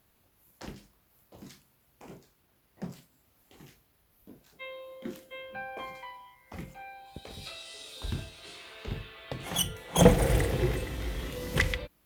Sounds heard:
footsteps, phone ringing, window open close